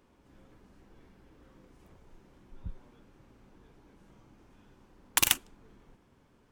Shooting and winding a Pentax 6x7 medium format camera. It has a huge shutter mechanism and the whole camera moves when it fires.